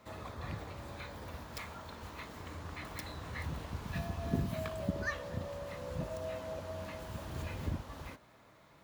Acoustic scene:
residential area